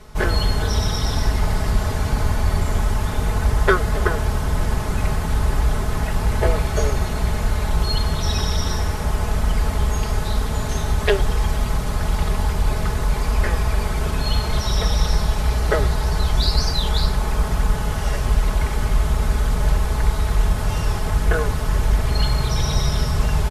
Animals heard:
American Robin, Common Yellowthroat, Eastern Towhee, Gray Catbird, Song Sparrow